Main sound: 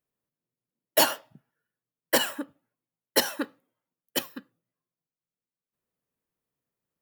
cough